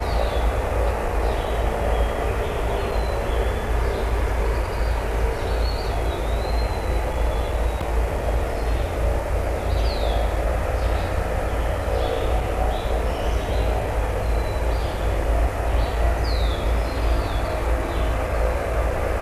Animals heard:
Black-capped Chickadee, Eastern Wood-Pewee, Red-eyed Vireo, Red-winged Blackbird, Scarlet Tanager